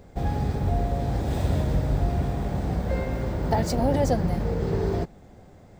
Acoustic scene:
car